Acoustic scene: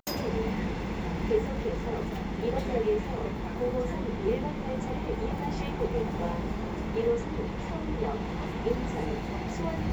subway